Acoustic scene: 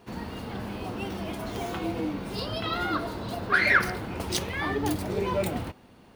park